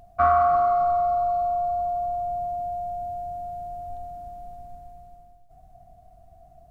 One of a pack of sounds, recorded in an abandoned industrial complex.
Recorded with a Zoom H2.
percussive, high-quality, metal, city, percussion, metallic, field-recording, clean, urban, industrial